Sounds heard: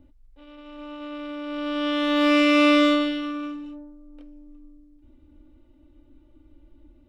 bowed string instrument, musical instrument, music